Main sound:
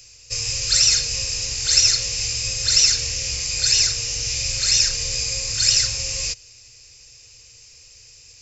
slide rail